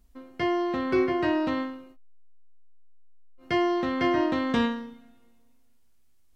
Jazz Piano Run
music, piano, jazz